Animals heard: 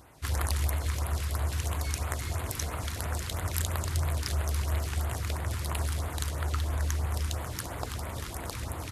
Blue Jay